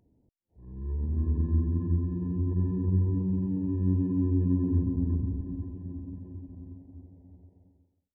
rnd moan14
Organic moan sound